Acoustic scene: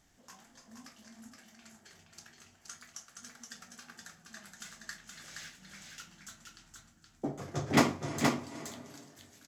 restroom